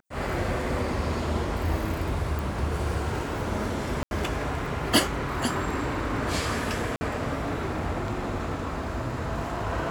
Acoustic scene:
residential area